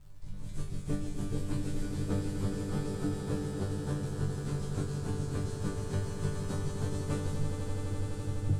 Scratching pants
Someone scratching his pants.